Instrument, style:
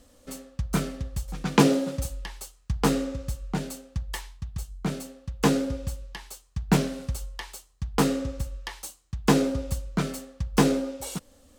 drum kit, rock